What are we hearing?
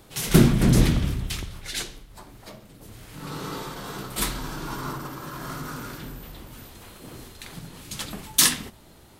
hissi 02 - elevator 02 - entering, door closes, elevator moves
Hissin sisätila, hissiin meno, hissi liikkuu, ovi aukeaa ja sulkeutuu - äänitetty zoom h2n and editoitu audacity - elevator - entering into eleator, door closes and opens, elevator moves, recorded with zoom h2n and edited with audacity, location: Finland- Riihimaki date: 2014
closes, door, driving, elevator, field-recording, interior, opens, stops